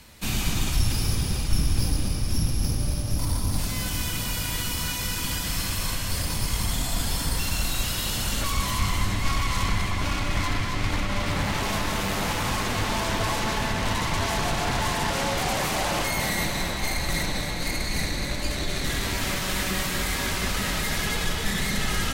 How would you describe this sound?
A long, creepy dark ambience that can loop. Suitable for tense or creepy environments in games or films. Made in FL Studio using Absynth 5.